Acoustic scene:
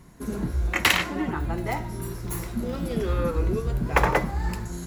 restaurant